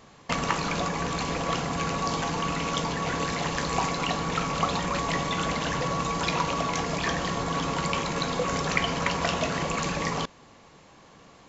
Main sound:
pump